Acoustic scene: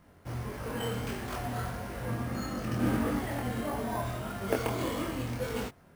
restaurant